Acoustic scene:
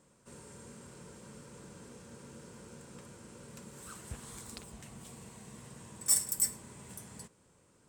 kitchen